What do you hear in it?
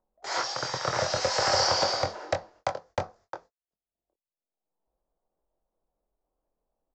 Balloon inflating while straining it. Recorded with Zoom H4